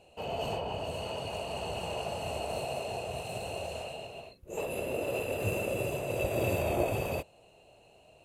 Wind Arctic Storm Breeze-010
Winter is coming and so i created some cold winterbreeze sounds. It's getting cold in here!
Arctic, Windy, Storm, Breeze, Wind